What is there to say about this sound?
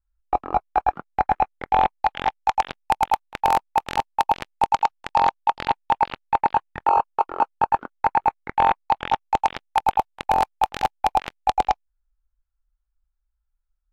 long sine
A synth line inspired by a day in the boiling thermal pools of the Termas del Dayman in Salto Uruguay.
synth, sine, uruguay, acid, del-dayman, lfo